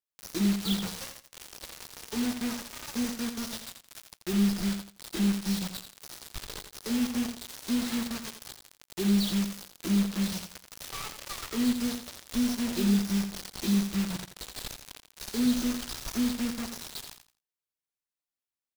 Calao Terrestre 04
Song of two males of Southern Ground Hornbill (Calao terrrestre, scientific name: Bucorvus leadbeateri), and ambient sounds of the zoo.
Barcelona, Calao, Spain, Zoo, ZooSonor, animals, birds, field-recording